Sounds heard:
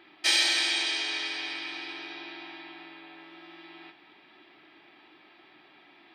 crash cymbal, cymbal, percussion, musical instrument, music